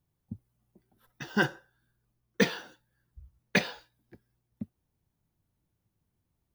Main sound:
cough